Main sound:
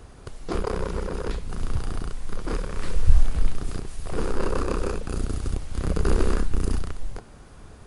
cat meow